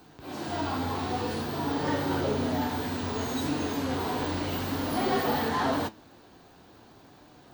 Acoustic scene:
cafe